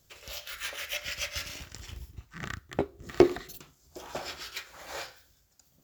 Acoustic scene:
restroom